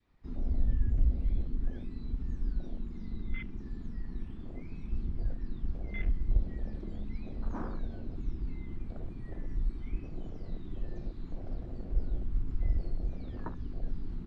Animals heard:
Rufous-collared Sparrow, Yellow-backed Oriole